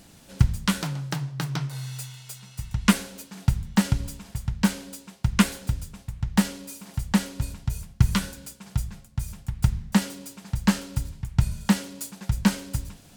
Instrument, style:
drum kit, rock